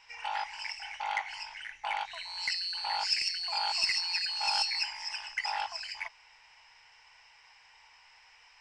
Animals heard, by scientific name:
Dendropsophus minutus, Elachistocleis matogrosso, Leptodactylus podicipinus, Physalaemus albonotatus, Physalaemus nattereri, Pithecopus azureus, Scinax fuscovarius